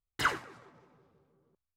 blaster shot single 5
Star wars blaster shot